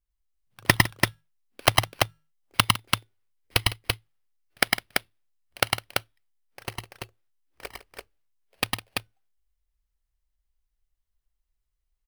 Variations of an electric blanket switch jumping between numbers.